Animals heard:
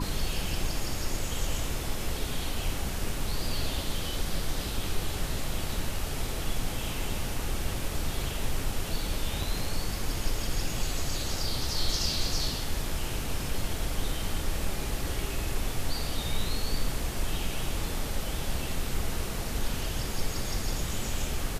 Blackburnian Warbler, Eastern Wood pewee, Ovenbird, Red-eyed Vireo